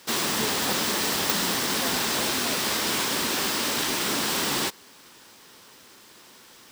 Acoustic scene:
park